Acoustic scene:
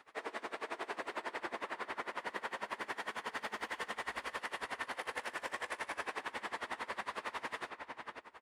street